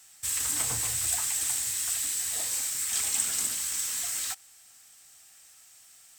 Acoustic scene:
kitchen